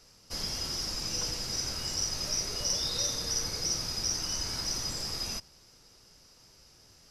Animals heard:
Black-billed Thrush, Bluish-fronted Jacamar, Piratic Flycatcher, Plumbeous Pigeon, Thrush-like Wren, White-winged Becard